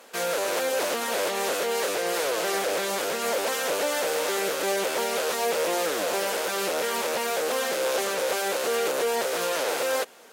Chaser 2 Flicker
2nd phase to chaser 1 with different bass theory.